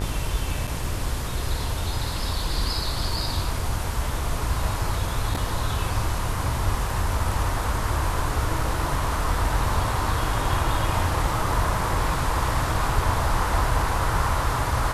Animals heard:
Common Yellowthroat, Veery